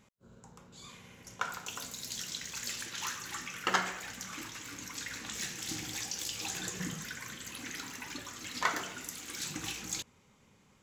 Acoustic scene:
restroom